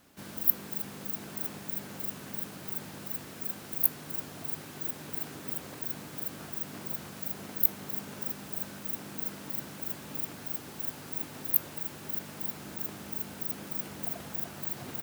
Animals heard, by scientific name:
Metrioptera brachyptera